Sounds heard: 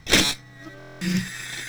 printer, mechanisms